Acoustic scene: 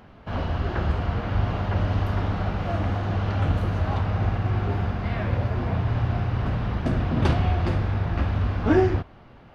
residential area